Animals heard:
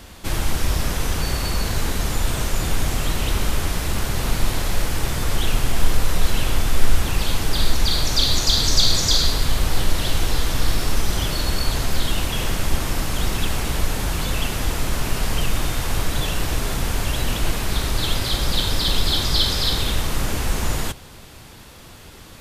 Black-throated Green Warbler, Blackburnian Warbler, Ovenbird, Red-eyed Vireo